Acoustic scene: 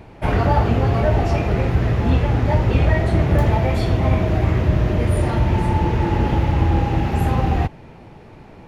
subway